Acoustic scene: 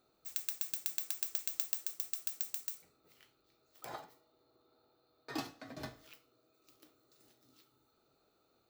kitchen